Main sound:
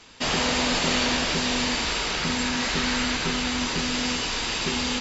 slide rail